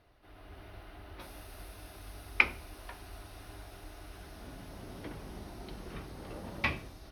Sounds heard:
sliding door, train, rail transport, vehicle, door, domestic sounds and home sounds